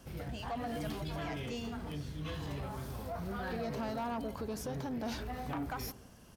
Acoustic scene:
crowded indoor